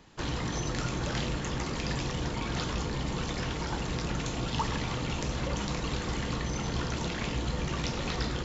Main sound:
pump